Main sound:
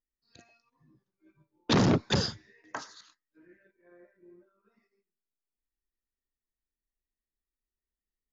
cough